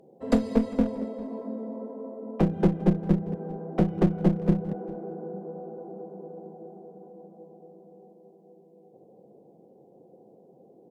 A collection of pads and atmospheres created with an H4N Zoom Recorder and Ableton Live